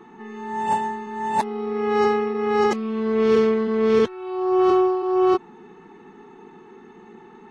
EVM grand piano sounding nice
melodic, piano, reversed, reversed-piano